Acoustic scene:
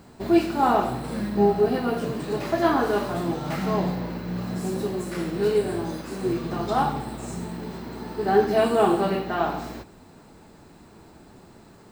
cafe